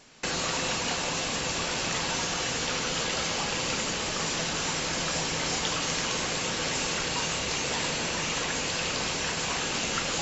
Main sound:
pump